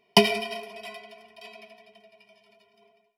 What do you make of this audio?
drumbrush shot 3
Sounds created with a drum-brush recorded with a contact microphone.